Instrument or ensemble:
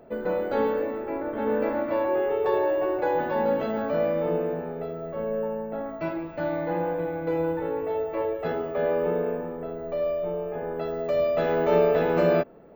solo piano